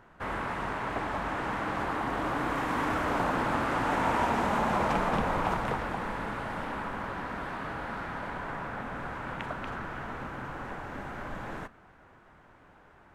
cars passing on a busy street (left to right)
Cars passing by on this intersection near my house. Hope this is useful to you, I'd love to see how you use it!